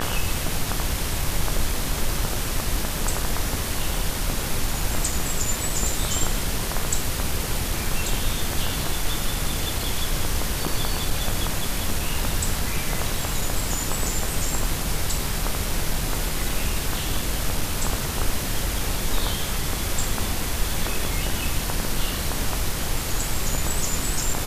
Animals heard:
Blackburnian Warbler, Blue-headed Vireo, Red Crossbill, Swainson's Thrush